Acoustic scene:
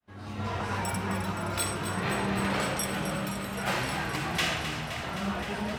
restaurant